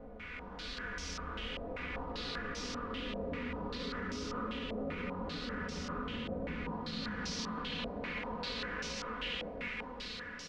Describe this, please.
footsteps wooden stairs barefoot
walking on wooden stairs barefoot
barefoot, downstairs, footsteps, stairs, upstairs, walking